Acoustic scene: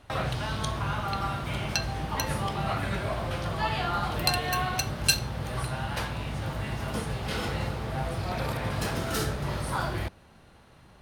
restaurant